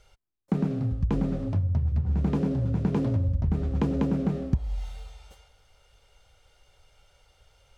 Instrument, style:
drum kit, soul